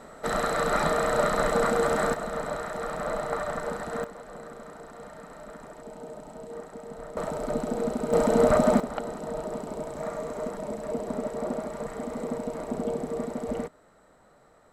Cam-internal
electronic, noise, strange, weird